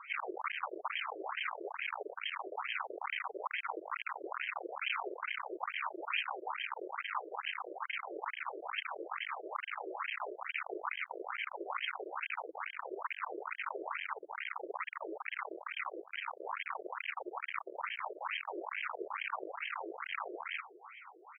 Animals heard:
Eastern Wood pewee, Ovenbird, Red-eyed Vireo, Winter Wren